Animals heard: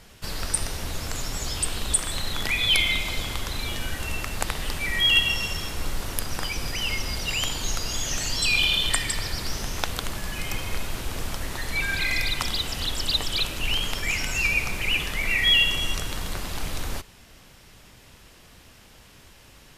Black-throated Blue Warbler, Brown Creeper, Ovenbird, Rose-breasted Grosbeak, Unknown Mammal, Veery, Wood Thrush, Yellow-rumped Warbler